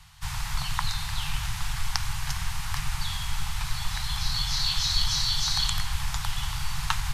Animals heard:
Black-throated Green Warbler, Blue-headed Vireo, Ovenbird